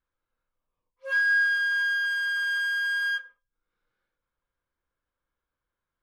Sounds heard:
wind instrument and woodwind instrument, musical instrument, music